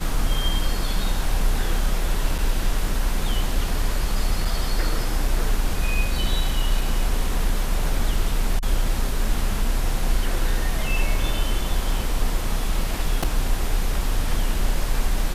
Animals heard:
Hermit Thrush, Yellow-rumped Warbler